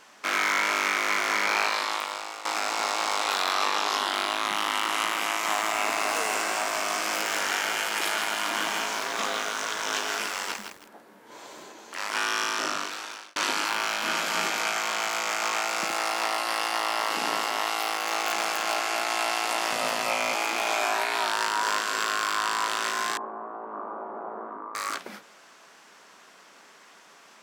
electric toothbrush
Recording of an electric "oral-B" toothbrush in a tile bathroom
recording path: Sanken Cs2 - Zoom F8
electrical, tooth, toothbrush